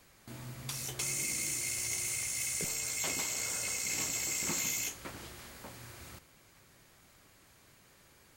An unstable, high-voltage laser running off AC.
Requested here:
circuit, electrical, flickr, overload, electricity, unprocessed, request, laser, light, electric